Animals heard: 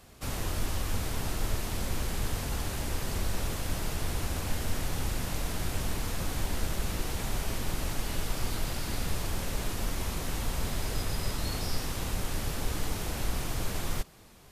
Black-throated Green Warbler, Ovenbird